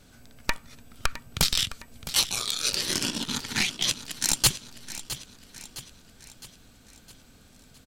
Spam can opened 2 (long)
Sound of metal Spam can being opened. Similar to the sound of a can of sardines being opened.